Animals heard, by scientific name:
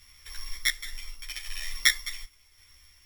Leptodactylus podicipinus, Pithecopus azureus